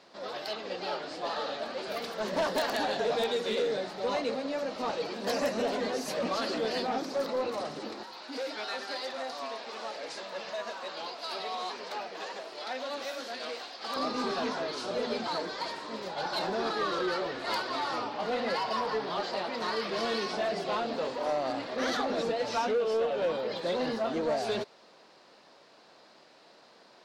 The background noise, familiar to anyone who has ever been to school